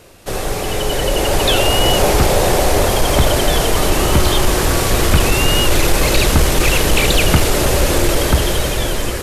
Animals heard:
Blue-naped Mousebird, Brubru